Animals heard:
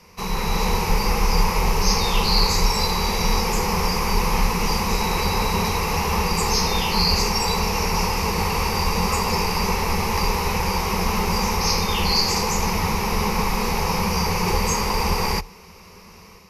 Orange-billed Nightingale-Thrush, Rufous-capped Warbler